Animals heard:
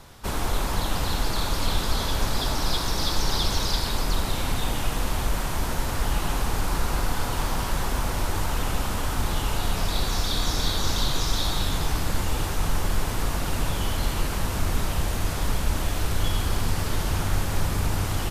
Ovenbird, Red-eyed Vireo